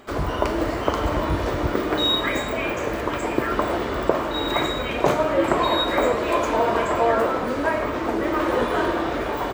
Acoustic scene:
subway station